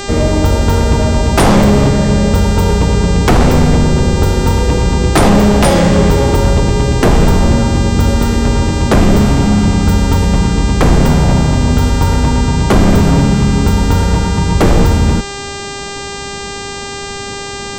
Electronic Cinematic Music
Action, Beat, Cinematic, Dark, Delay, Drone, Electric, Keys, Music, Sci-Fi, Techno